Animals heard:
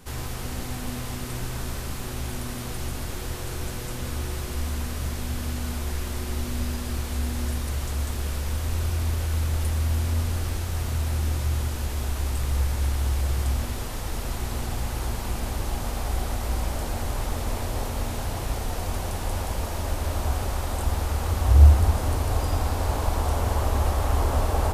Townsend's Warbler